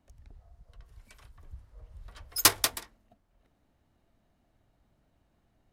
Opening a letterbox
The sound of a metal letterbox opening and closing.